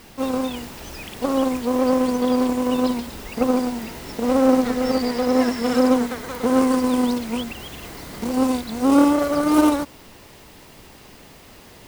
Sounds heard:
insect, wild animals, animal